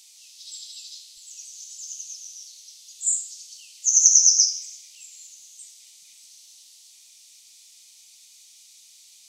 Birds In The Morning birds in the morning. Recorded in the Scottish Borders